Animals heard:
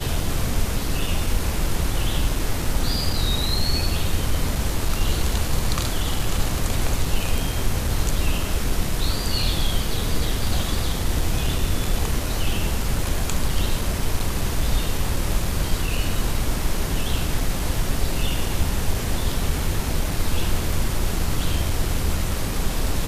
Eastern Wood pewee, Ovenbird, Red-eyed Vireo